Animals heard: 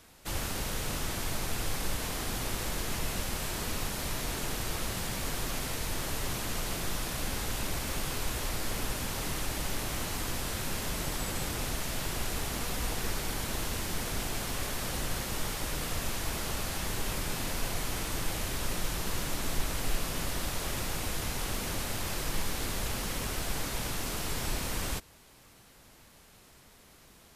Golden-crowned Kinglet